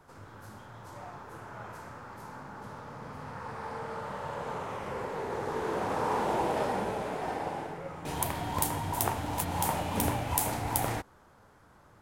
Boxing gym sounds: Speedbag, heavy bags, punching mitts, sparring, round timer bells, traffic passing open garage-bay doors. Recorded with a Zoom at a traditional boxing gym. Zoom recorder.